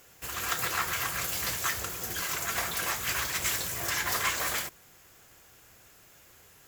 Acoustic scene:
kitchen